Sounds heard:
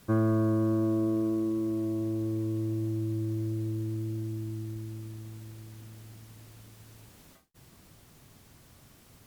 guitar, plucked string instrument, musical instrument, music